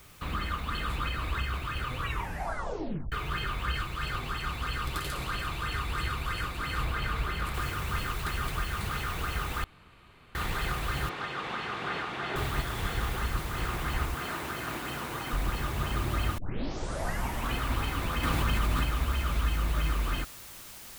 Moorgate - Shop alarm going off
london, background-sound, general-noise, ambiance, field-recording, ambient